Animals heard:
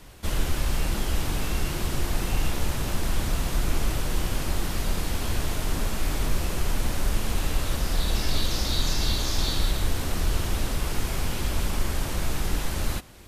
Ovenbird